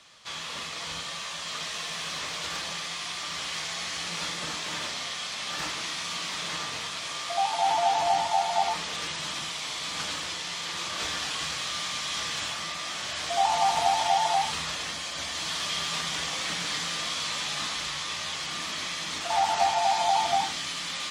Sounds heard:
phone ringing, vacuum cleaner